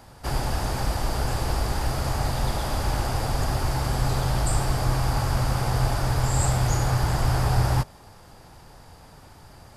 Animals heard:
Northern Cardinal